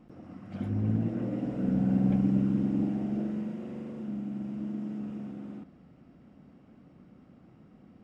Truck-Diesel 10dodge inside
diesel, inside, truck